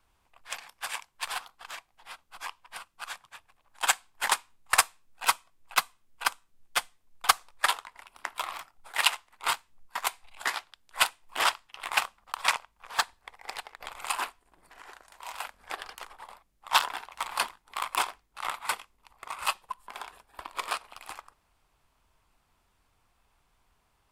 Matchbox shaking-20120410-024934
Matchbox shaking and tapping. Recorded with Tascam DR-40 internal mic Stereo X-Y.